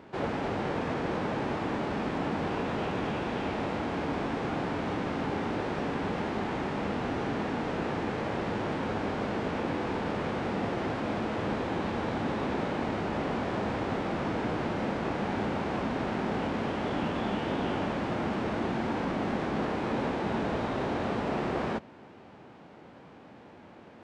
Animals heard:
Dark-eyed Junco, Ovenbird